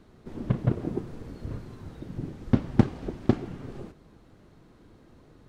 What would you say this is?
2023 New Year Celebration on Pattaya Beach with Loud Fireworks, recorded with Audio Technica USB audio interface and de-clipped with iZotope RX 8.
explosion, new-year, boom, fireworks, beach